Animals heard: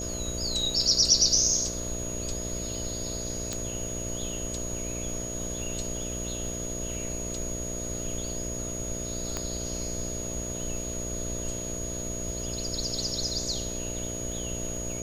Black-throated Blue Warbler, Chestnut-sided Warbler, Eastern Chipmunk, Eastern Wood pewee, Red-eyed Vireo, Scarlet Tanager